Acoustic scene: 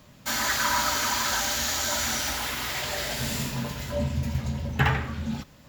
restroom